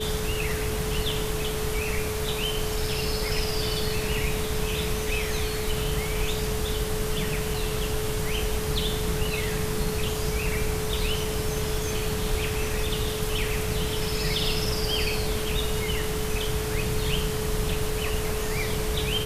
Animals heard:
American Robin, Hermit Warbler, Orange-crowned Warbler